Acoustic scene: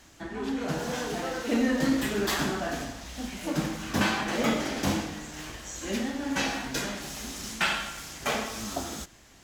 crowded indoor